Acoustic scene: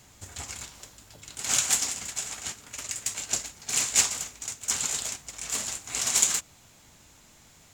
kitchen